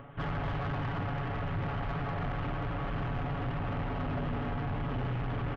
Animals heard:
Blue-winged Warbler